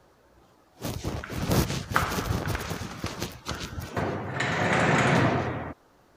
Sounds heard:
footsteps, wardrobe drawer open close